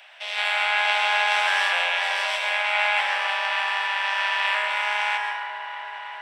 derived from a song about Francois, he is someone's cat :)
funny, vocoder